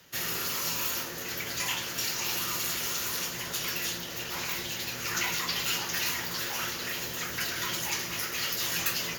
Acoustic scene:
restroom